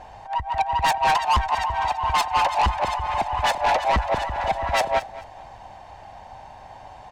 Main Notes are Played in B maj. It sounds like a drama of synthesis. I use this for a track called freak out. Processed and created with Absynth 5.
electronic, major, Uptempo